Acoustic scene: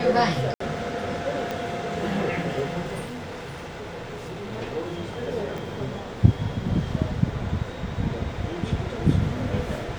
subway